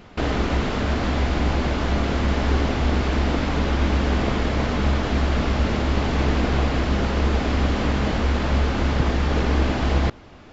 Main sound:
fan